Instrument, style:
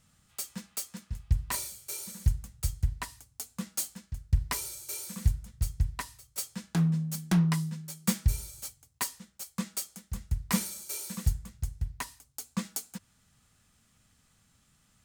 drum kit, funk